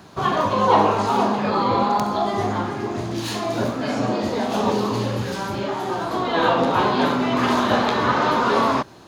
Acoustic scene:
cafe